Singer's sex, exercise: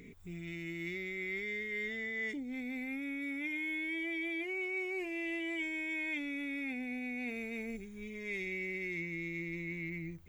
male, scales